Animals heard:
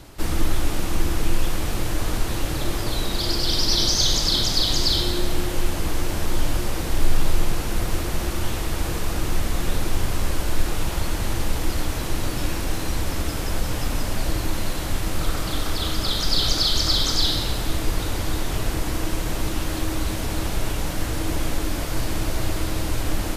Black-throated Blue Warbler, Ovenbird, Winter Wren